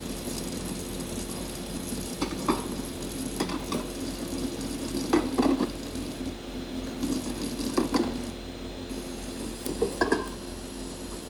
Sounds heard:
cutlery dishes, running water